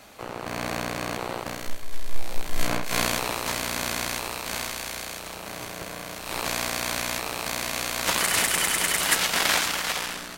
Iphone 7 Electromagnetic Sounds 02
Iphone 7 electromagnetic sounds
LOM Elektrosluch 3+ EM mic